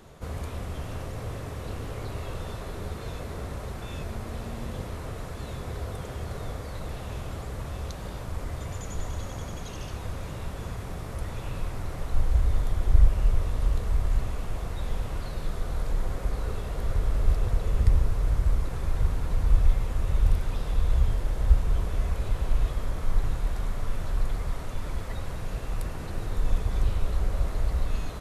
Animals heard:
Blue Jay, Downy Woodpecker, Red-winged Blackbird